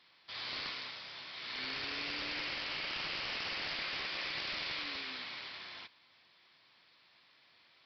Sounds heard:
tools